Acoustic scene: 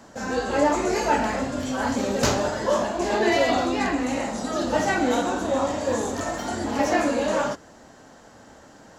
crowded indoor